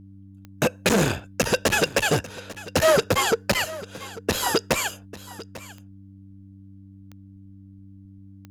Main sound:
cough